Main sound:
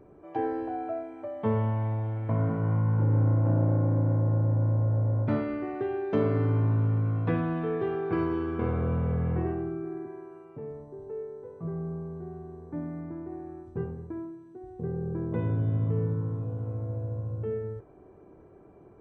piano